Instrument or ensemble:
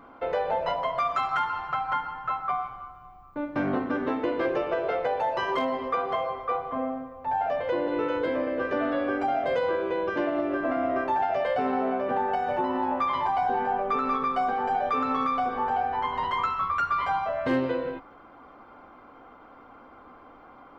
solo piano